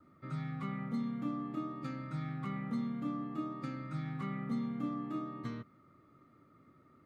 Medieval Lute Chords
A lute playing two chords, one note at a time. in 3/4, 100 beats per minute. has a robin hood/minstrel vibe.
100-bpm, Cm, Old, Smooth, String, World